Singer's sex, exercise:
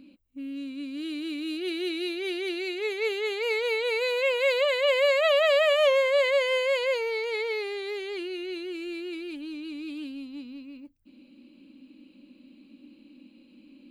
female, scales